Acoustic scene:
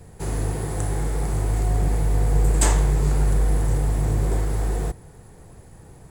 elevator